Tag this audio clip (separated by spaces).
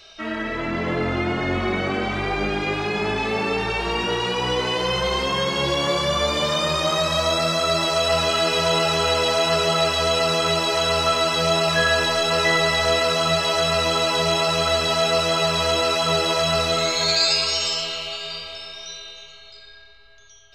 cinematic compositing movie start film